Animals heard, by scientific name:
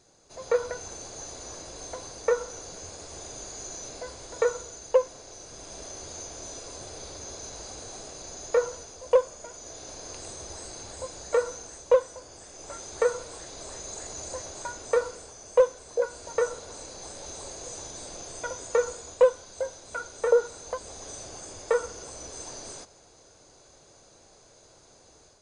Boana faber